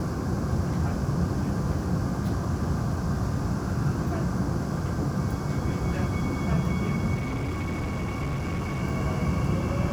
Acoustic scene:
subway